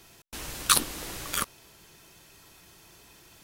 Chrunchy sound effect
A satisfying sound of eating chips
ASMR, Chewing, Chips, Crunchy, Satisfying